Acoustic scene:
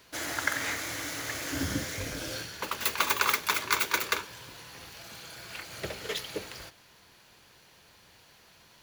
kitchen